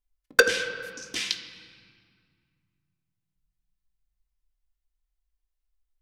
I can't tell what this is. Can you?
weird 7 loop180
A weird glitchy, bleepy loop, made on FL studio.